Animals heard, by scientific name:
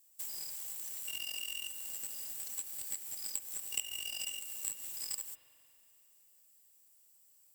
Oecanthus allardi